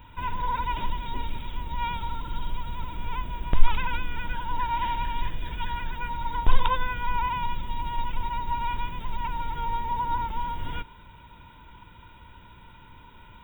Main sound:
mosquito